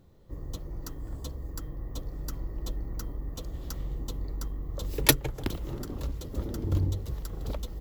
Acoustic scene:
car